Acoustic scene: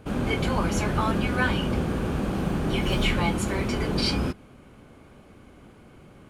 subway